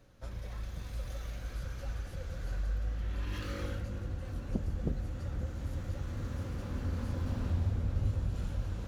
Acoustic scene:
car